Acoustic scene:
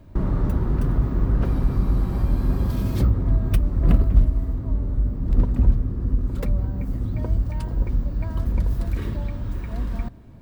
car